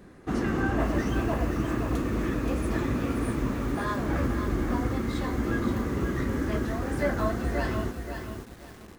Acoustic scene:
subway